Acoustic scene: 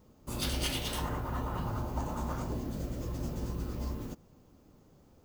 restroom